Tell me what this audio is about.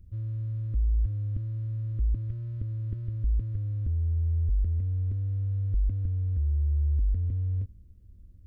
Made with FruityLoops. Low frequency, not suitable for cheap speakers.